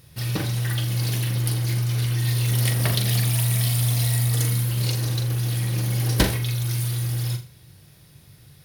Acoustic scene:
kitchen